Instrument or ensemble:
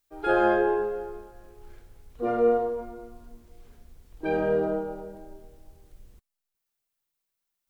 wind octet